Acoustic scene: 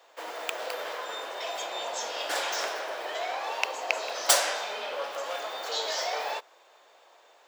subway station